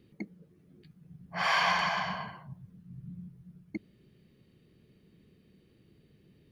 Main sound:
sigh